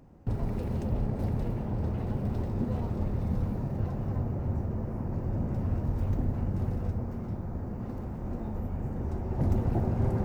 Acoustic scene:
bus